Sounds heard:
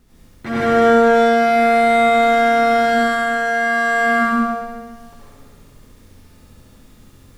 bowed string instrument, musical instrument, music